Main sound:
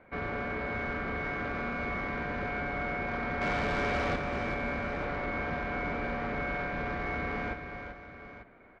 pump